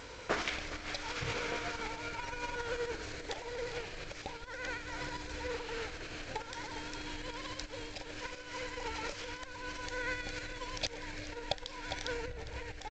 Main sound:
mosquito